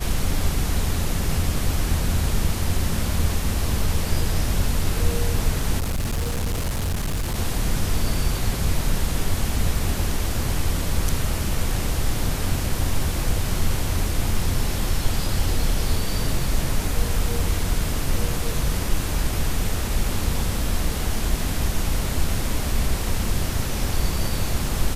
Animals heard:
Black-throated Green Warbler